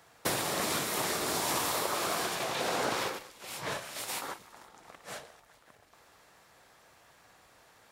gravel sliding around 7
Foley SFX produced by my me and the other members of my foley class for the jungle car chase segment of the fourth Indiana Jones film.
gravel, sliding